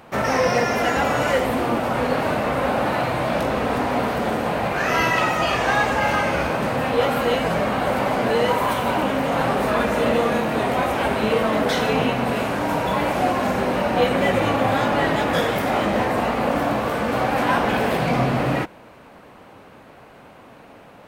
Food court, mall, plaza del sol